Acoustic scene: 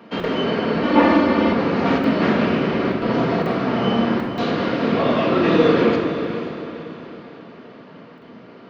subway station